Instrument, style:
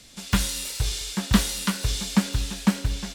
drum kit, rock